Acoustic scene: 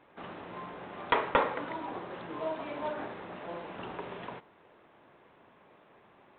restaurant